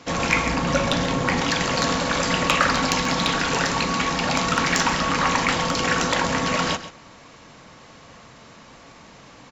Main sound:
pump